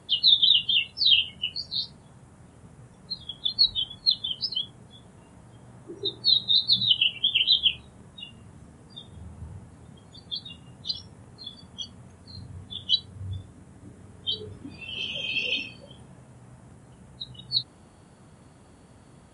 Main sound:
bird chirp